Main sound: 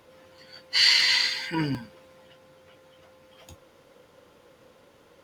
sigh